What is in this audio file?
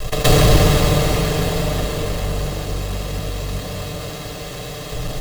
Big circuit breaker 1-2.With reverb of a large club(mltprcssng)
Sound effect of a large circuit breaker. Consists of 6 layers. Added large room space.
I ask you, if possible, to help this wonderful site (not me) stay afloat and develop further.